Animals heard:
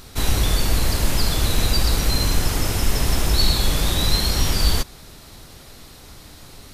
Black-throated Green Warbler, Eastern Wood pewee, Red-eyed Vireo, Winter Wren